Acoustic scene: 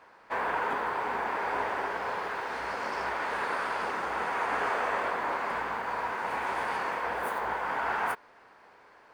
street